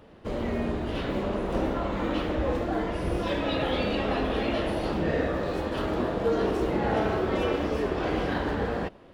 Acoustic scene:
crowded indoor